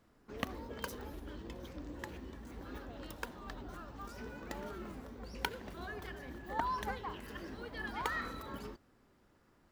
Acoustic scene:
park